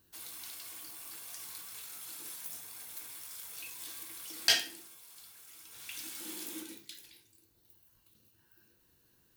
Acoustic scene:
restroom